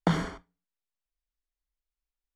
snare dnb 1
made by mixing synthesized sounds and self-recorded samples, compressed and EQ'd.